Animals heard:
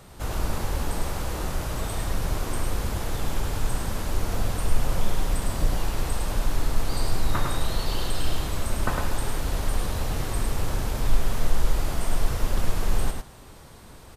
Eastern Wood pewee, Mourning Warbler